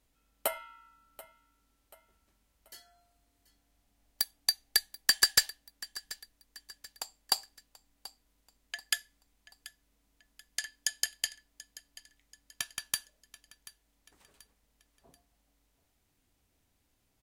MR Pan and Pots
Several hits on pans and pots with spoons, fingers, hand, head and on each other.
Nice for percussions.
kitchen, pan, pot, spoon